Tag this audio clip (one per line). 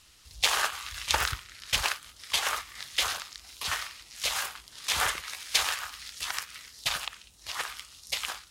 steps
walk
footsteps
walking
step
sand
gravel